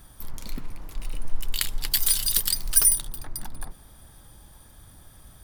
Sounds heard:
keys jangling, domestic sounds and home sounds